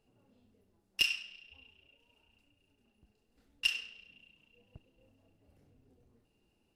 Echo in a Buddhist temple
Yakushi-dō Hall is in a Buddhist temple located in Nikko (Japan) where there is a big painting of a dragon on the ceiling. A monk strikes two wood blocks to demonstrate the peculiar echoe in the hall. It is said that sounds like the cry of a dragon.
Echo, Japan, Nikko, Temple, Wood